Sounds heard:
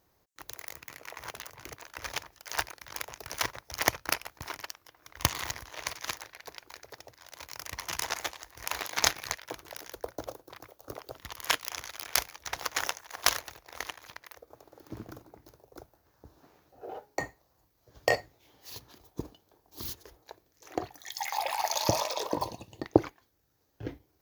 cutlery dishes, keyboard typing, running water